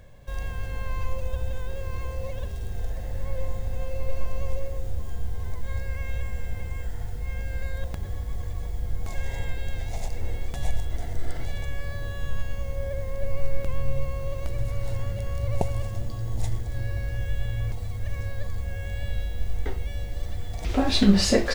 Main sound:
mosquito